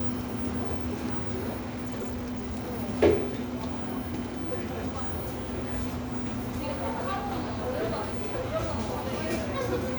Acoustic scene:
cafe